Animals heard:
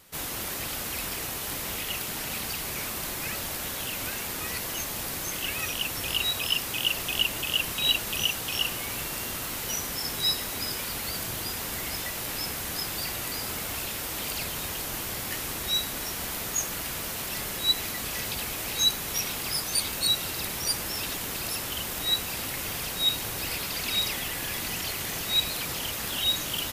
Pygmy Batis, Rufous Chatterer, Yellow-breasted Apalis